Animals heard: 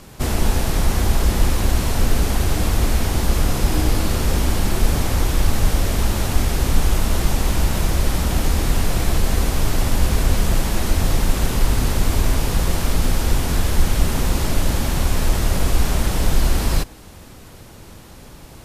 Black-throated Green Warbler, Ovenbird